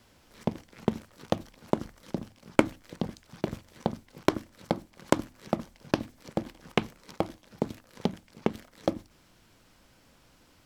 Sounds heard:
run